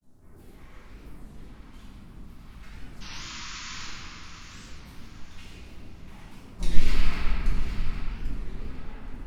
Door of a bar of the seaport
This sound was recorded at the door of the bar of the seaport of Gandia's Beach. We can hear young people walking, running, whispering, shouting and opening a door.